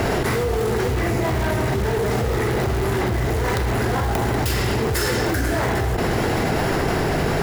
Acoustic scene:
crowded indoor